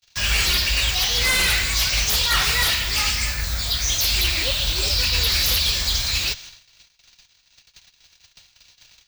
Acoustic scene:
park